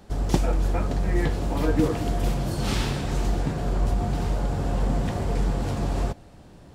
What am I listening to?
Train announcement in russian
ZOOM H6 + NTG 3